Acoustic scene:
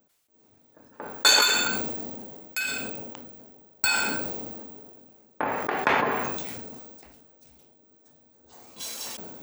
kitchen